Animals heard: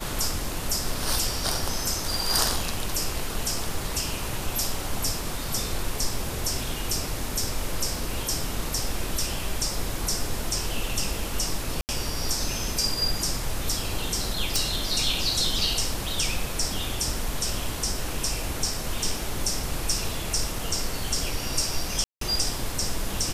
Black-throated Green Warbler, Eastern Chipmunk, Ovenbird, Red-eyed Vireo, Scarlet Tanager